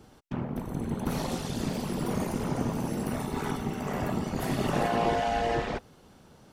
Residual for orchestral intro sound
Difference between original signal and reconstructed one
orchestral, residual, sine-model